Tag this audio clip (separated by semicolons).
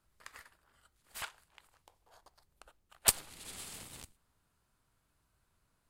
kitchen; wood